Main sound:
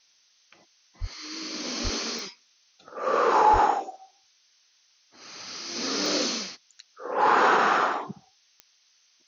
sigh